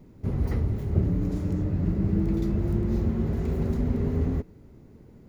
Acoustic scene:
bus